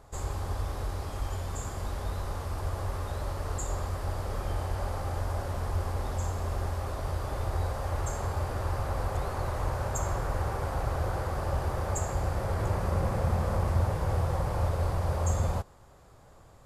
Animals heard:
unidentified bird